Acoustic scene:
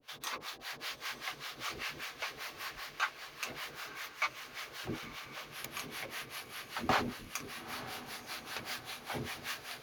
kitchen